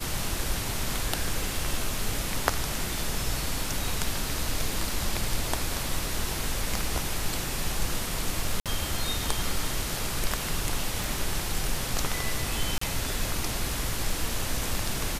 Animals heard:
Hermit Thrush